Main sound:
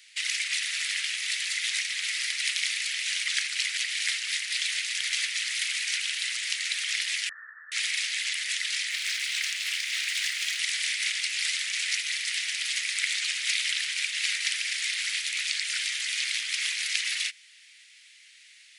stream or river